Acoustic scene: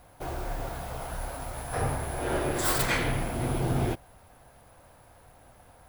elevator